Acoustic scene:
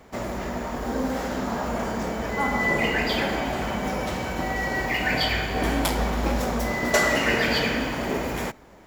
subway station